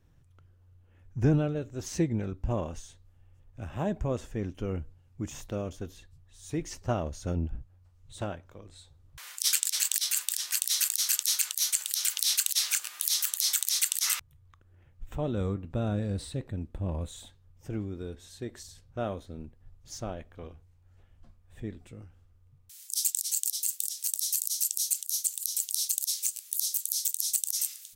Sounds are very ofen a continous wave (cw) which is modulated by a frequency or by amplitude, E.g. 1 kHz is modulated by 10 Hz, A good example is the human voice. Now, I will give you an idea about the wide number of modulations. I recorded the sound of knixing scissors, held close to a microphone: ´siks-six-knix-six-ix...etc. After recording, the signal is amplificated and edited in some eight steps and various modulation steps have changed the tiny six-icks-tix to the sound of a nature catastrophy. Is that possible? Yes, listen to my posting
basics, educational, experimental, modulation, sound